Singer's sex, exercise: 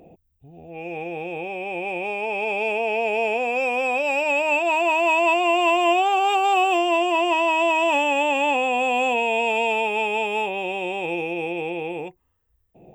male, scales